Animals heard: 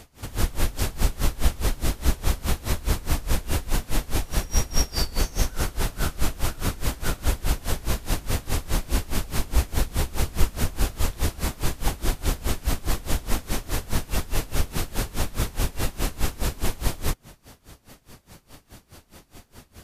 American Crow, Black-throated Green Warbler